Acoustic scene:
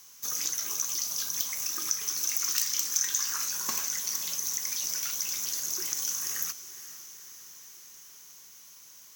restroom